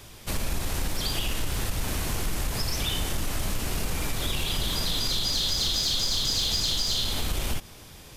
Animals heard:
Ovenbird, Red-eyed Vireo